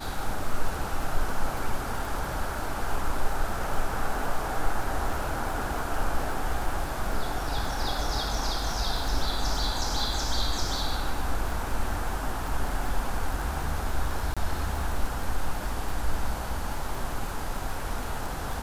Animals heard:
Ovenbird